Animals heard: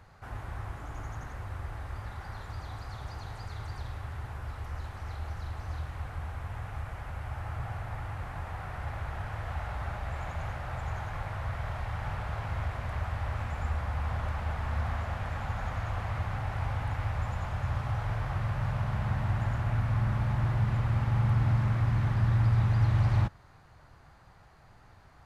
Black-capped Chickadee, Ovenbird